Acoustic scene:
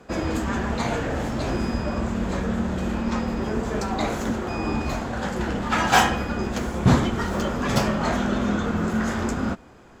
crowded indoor